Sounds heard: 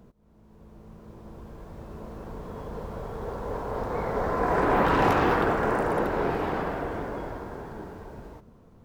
bicycle, vehicle